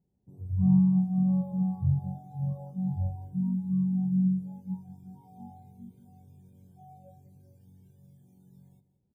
Ambient Wave 40
Drums, Atmosphere, Cinematic, Ambient, Ambiance, Looping, Drone, Loop, Sound-Design, Piano